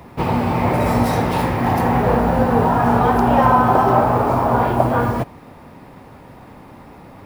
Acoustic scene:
cafe